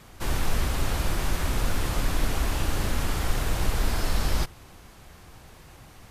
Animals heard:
Black-throated Green Warbler